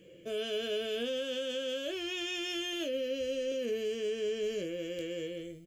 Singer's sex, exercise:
male, arpeggios